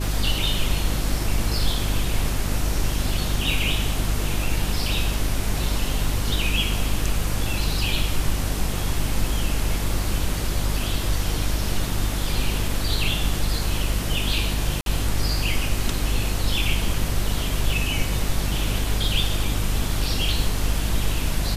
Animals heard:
Red-eyed Vireo